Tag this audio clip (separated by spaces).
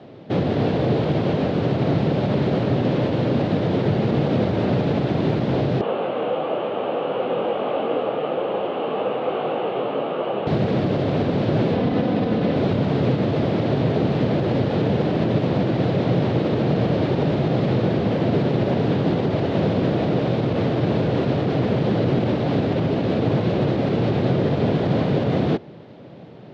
noise tone sample testing-purpose